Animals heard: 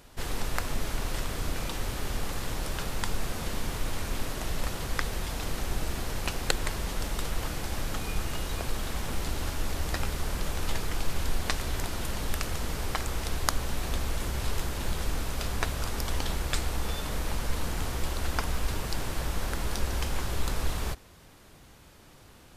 Hermit Thrush, Ovenbird